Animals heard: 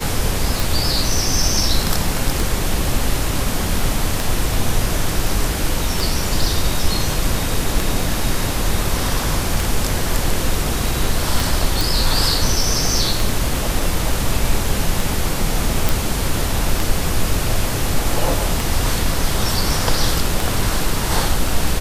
Magnolia Warbler, Northern Parula, White-throated Sparrow